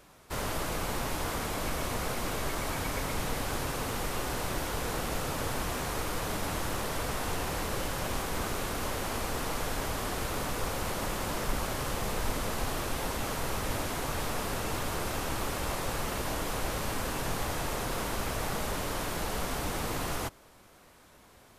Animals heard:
Northern Flicker, Red-breasted Nuthatch